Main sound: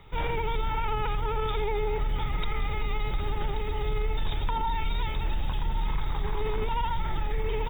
mosquito